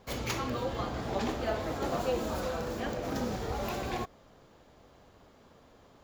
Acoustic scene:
crowded indoor